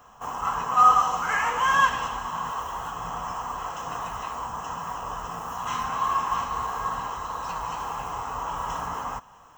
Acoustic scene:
park